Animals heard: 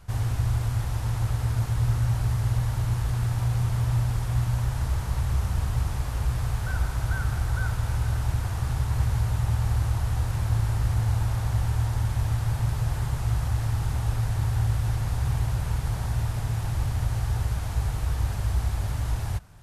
American Crow